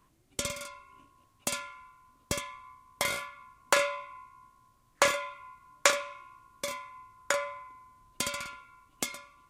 Tin can again....